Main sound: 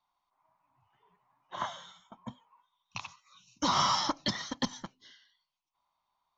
cough